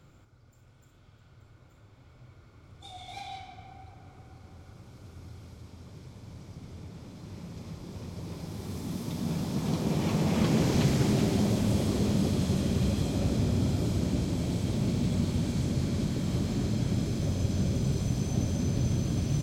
Steam-Train Molli - with whistle and arrival
Steam-Train Molli from Kühlungsborn (Germany) with whistle...
recorded in Jun/2015 on zoom H2 with buildin microphones
cut ´n fades over Audacity
molli, steam, train